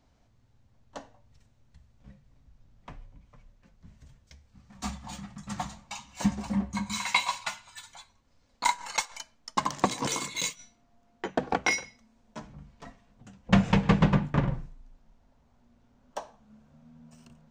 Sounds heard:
cutlery dishes, light switch, wardrobe drawer open close